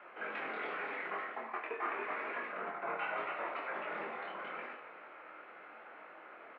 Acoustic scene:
kitchen